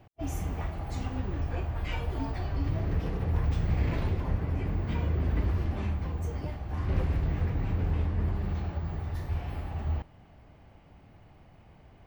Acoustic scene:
bus